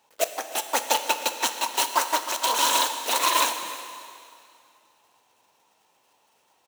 A guy getting choked.
male, person, choke